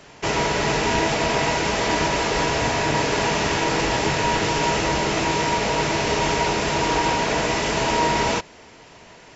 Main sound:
fan